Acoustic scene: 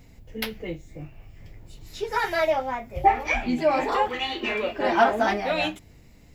elevator